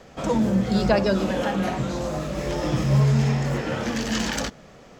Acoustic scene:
crowded indoor